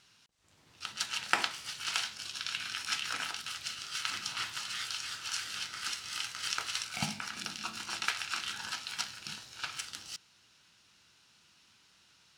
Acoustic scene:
restroom